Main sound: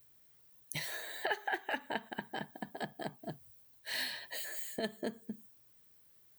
laughter